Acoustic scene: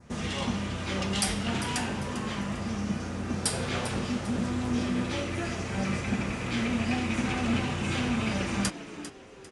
cafe